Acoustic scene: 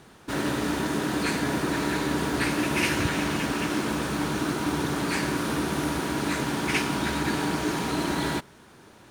park